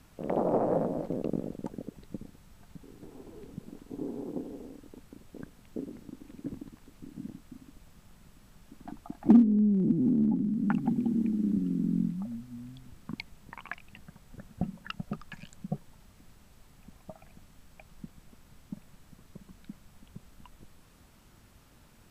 belly monologue stereo
If anybody can interpret Belly, the original ancient language of the human torso, please share your insights.I always wanted to know what it is saying, and linguaphone doesn't have a Belly-course for the offering.